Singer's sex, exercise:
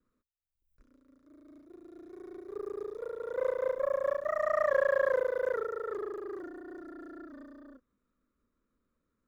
female, scales